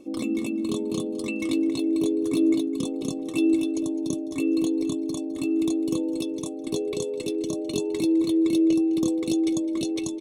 Playing randomly on African primitive instrument
home, office